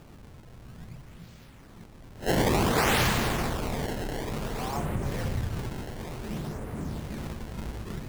scary thunder and lightning
Recorded using a Zoom r 16 and a Shure Sm 81 mic, The only problem with the sample is me saying Baap Re(which means O My God) at the end, which fortunately can be edited out, The Sample can also pass as a GunShot :)